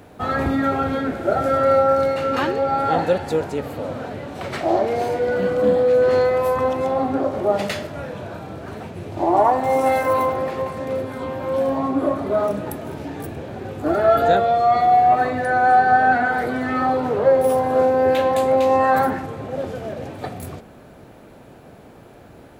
Muezzin Marrakech 1
Muezzin in Marrakech calling for prayer
Atmosphere, el, Fna, Jamaa, Marokko, Marrakech, Public, Travel